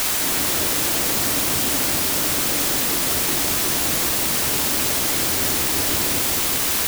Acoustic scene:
car